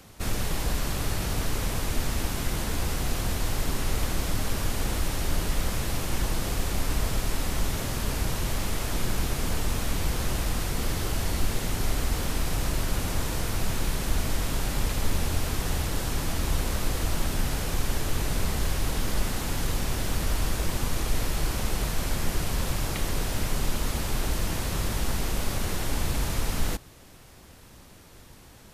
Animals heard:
Black-throated Green Warbler